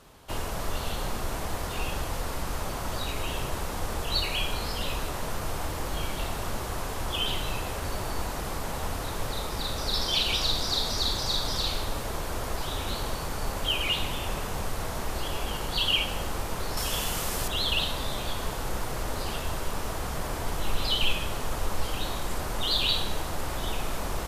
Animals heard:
Ovenbird, Red-eyed Vireo